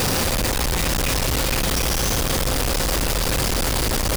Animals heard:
Tropical Kingbird